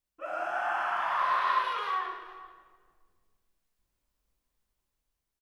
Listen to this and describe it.
Male screaming in a reverberant hall.
Recorded with:
Zoom H4n